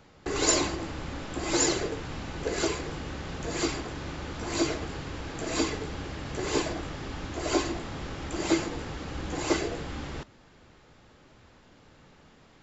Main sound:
slide rail